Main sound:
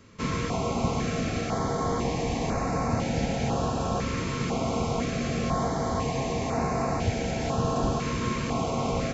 fan